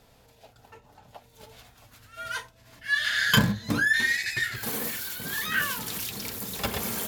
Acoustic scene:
kitchen